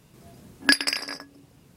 Rolling Bottle 05
Sounds made by rolling a small glass bottle across concrete.
roll, bottle, glass